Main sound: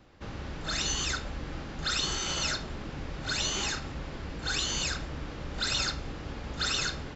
slide rail